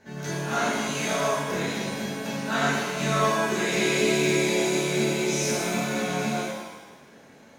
XEX Mixdown
A collection of samples/loops intended for personal and commercial music production. For use
All compositions where written and performed by
Chris S. Bacon on Home Sick Recordings. Take things, shake things, make things.
Indie-folk, whistle, drum-beat, looping, loops, sounds, original-music, indie, bass, drums, harmony, free, piano, acapella, rock, samples, voice, vocal-loops, beat, acoustic-guitar, guitar, synth, melody